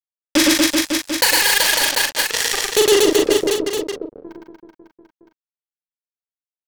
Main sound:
laughter